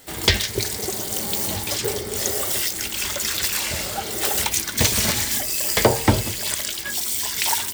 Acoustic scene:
kitchen